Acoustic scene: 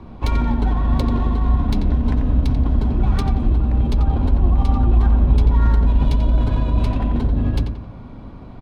car